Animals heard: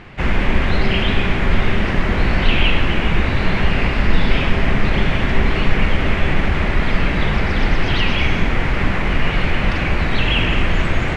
Black-and-white Warbler, Black-throated Blue Warbler, Eastern Wood pewee, Red-eyed Vireo